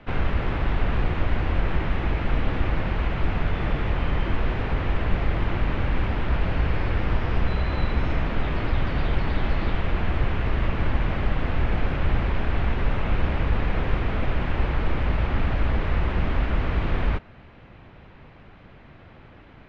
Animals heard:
Black-capped Chickadee, Black-throated Green Warbler, Ovenbird